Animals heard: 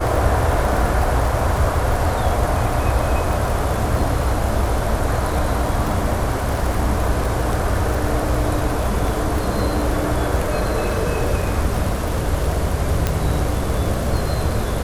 Black-capped Chickadee, Tufted Titmouse